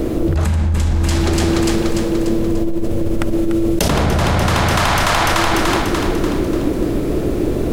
Puerta cerrada y abierta
Sonido de una puerta al abrirse y cerrarse.
Grabado con una grabadora H4.
golpe, puerta